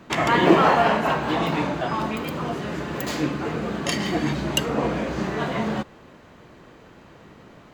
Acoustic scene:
restaurant